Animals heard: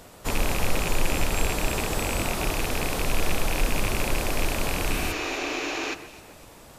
Golden-crowned Kinglet